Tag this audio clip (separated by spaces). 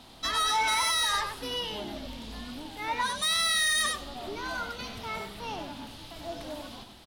children kids parents park playing